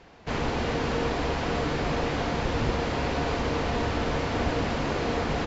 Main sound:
fan